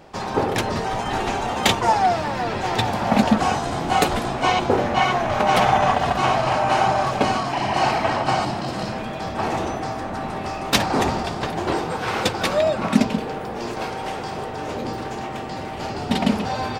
Pinball Hall Of Fame 2
Sounds from the Pinball Hall Of Fame in LAs Vegas.
arkade, game, pinball